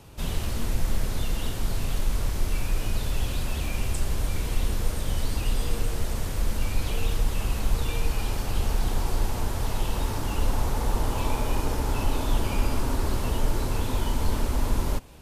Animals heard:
American Robin, Black-throated Green Warbler, Ovenbird, Red-eyed Vireo